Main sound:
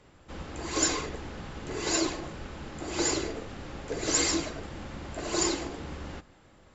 slide rail